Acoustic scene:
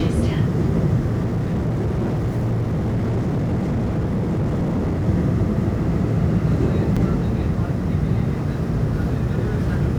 subway